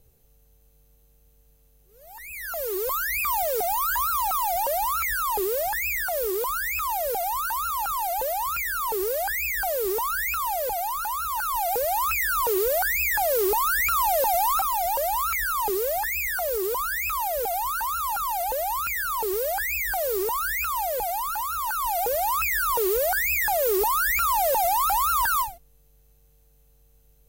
scifihalytys1 - scifi alarm 1
scifi alarm done with clavia nordlead 2 and recorded originally with fostex vf16.
alarm, imaginary, scifi, siren, synthetic